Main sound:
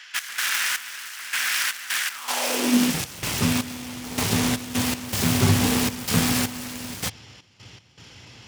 slide rail